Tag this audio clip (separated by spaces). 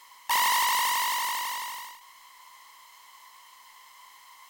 laser beam cartoon video-game nintendo gun shooting shoot spaceship shot videogame games game 8bit arcade retro weapon